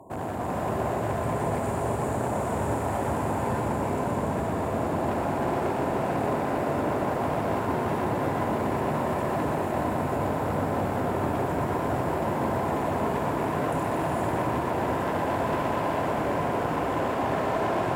streetlife butane salesman 1
Street salesman of butane gas cylinders (Barcelona).
Recorded with MD MZ-R30 & ECM-929LT microphone.